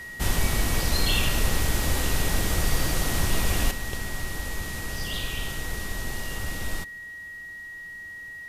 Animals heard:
Hermit Thrush, Red-eyed Vireo